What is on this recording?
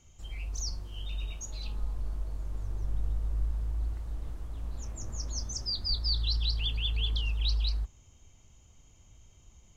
A field recording test to hear what these low noise omni capsules sound like. There will be no stereo field because both capsules were very close together in a Dead Cat, windy conditions.FEL BMA1 pre.